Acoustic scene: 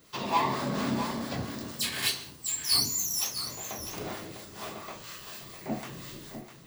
elevator